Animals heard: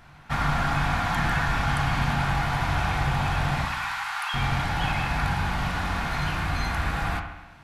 American Robin, Blue Jay